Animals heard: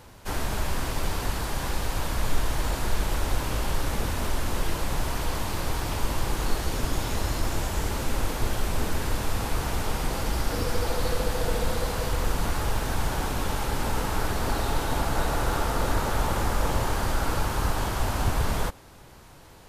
Blackburnian Warbler, Pine Warbler